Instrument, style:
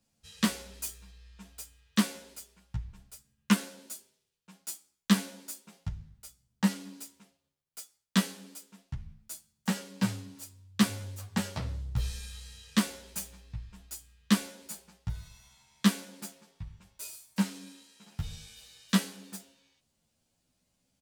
drum kit, country